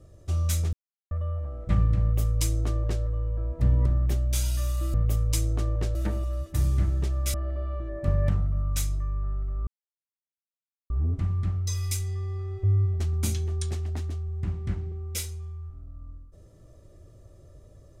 A loop culled from an unfinished song, recorded in early 2011.